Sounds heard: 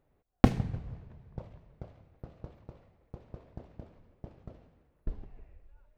fireworks, explosion